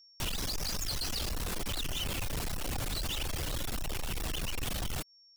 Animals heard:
Chestnut-sided Warbler, Red-eyed Vireo